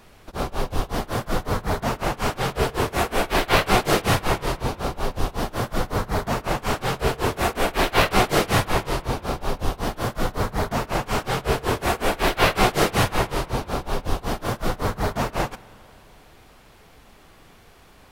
Rhythm sencer
noise, rhythm, sound, train